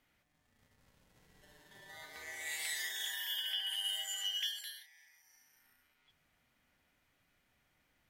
Hells Bells - 04
Bells echoing in the dark recesses of a sticky ear cavern.
ambient, grain, hells, granular, bells, dissonant, discordant, chimes, dark, distorted